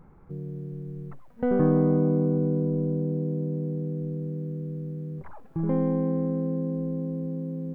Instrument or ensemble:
electric guitar